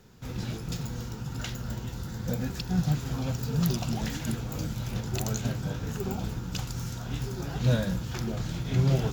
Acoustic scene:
crowded indoor